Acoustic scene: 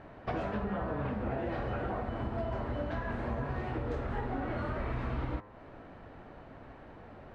cafe